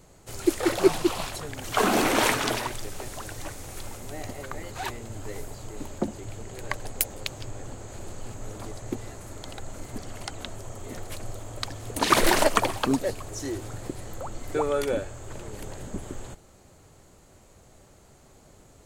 Recorded in 2011 on the documentary "Arutam" project. With a Rode Stereo XY mic thru a Boom. This one was recorded on a float doing a little swimming with piranias :)
ambience, atmo, atmosphere, boat, ecuador, equador, field-recording, Float, jungle, Mike-Woloszyn, primary-rainforest, rainforest, River, stereo, Tunk, Water, Woloszy, Woloszyn-Mike